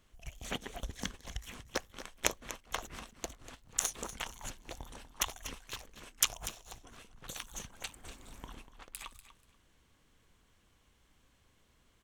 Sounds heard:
chewing and mastication